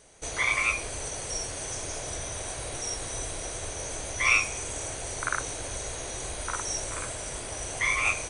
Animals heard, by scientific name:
Boana albomarginata, Phyllomedusa distincta